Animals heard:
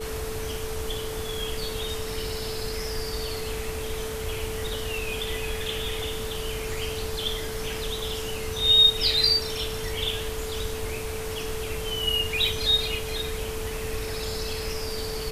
Black-headed Grosbeak, Hermit Thrush, Orange-crowned Warbler, Pacific-slope Flycatcher